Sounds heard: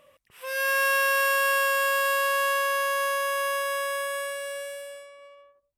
harmonica, musical instrument, music